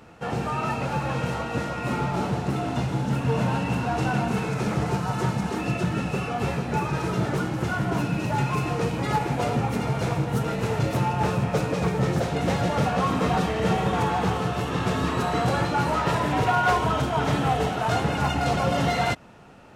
Bogota Demonstration
Recorded in Bogota Colombia on a demonstration of students. The demonstration was for free education. Equipment was a Rode NT-4 Stereo mic thru a Rode Boom and a Fostex FR2.
Woloszy, bildung, Tunk, edjucation, Woloszyn-Mike, t, capital, students, bogota, universidad-national, colombia, universit, parolen, demonstration, free-education, national-university, EDU, estudiantes, demo, Mike-Woloszyn, studenten